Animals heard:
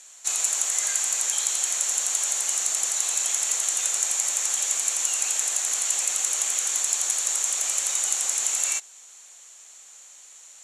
Wood Thrush